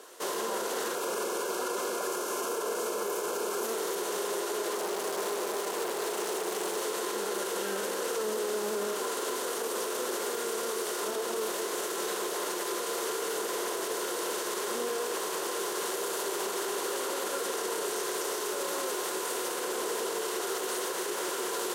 Beehive stereo recording
Nature, Field-recording, Danger, Insects